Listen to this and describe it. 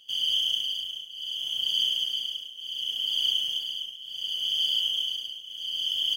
Night Air at Purlkurrji
A night atmos recorded 100 metres from our camp. Mostly crickets a light breeze and the occasional camp clatter.
An MS stereo recording done with a sennheiser MKH416 paired with a MKH 30 into a Zoom H4n and “sweetened” in Reaper.
atmos, australia, field-recording, outback, soundscape